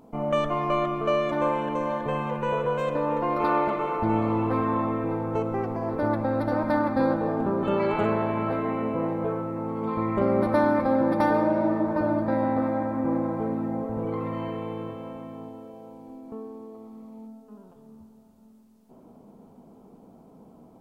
Road to purple sky - Guitar Loop
Created with Studio One, my electric and western guitar.
Loop for game, film and other. I hope it'll be useful)
open, Atmosphere, metallic, searching, Suspense, loop, background, cinematic, film, pizzicato, discreet, repetitive, strings, clipped, movie, loopable, minor, plucked, guitar, slow, Spooky, muted, melancholic, Ambient, repetition, subtle, dreamy